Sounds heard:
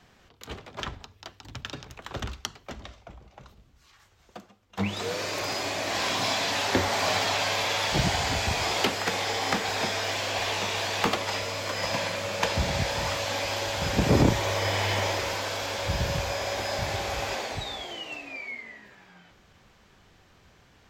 vacuum cleaner, window open close